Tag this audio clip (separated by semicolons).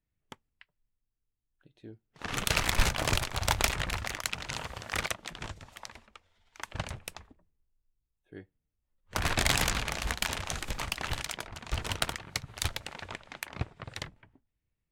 over; tarp; bag; bodybag; pull; plastic; body